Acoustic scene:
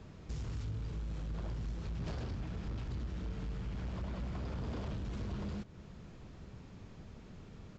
bus